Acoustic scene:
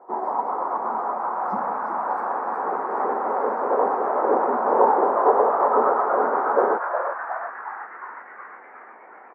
restroom